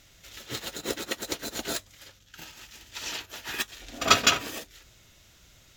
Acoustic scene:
kitchen